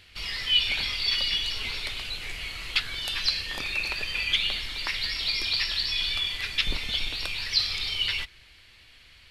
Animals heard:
Apapane, Hawaii Amakihi, Iiwi